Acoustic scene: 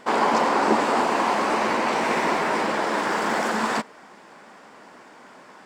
street